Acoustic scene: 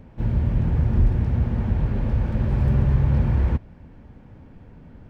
car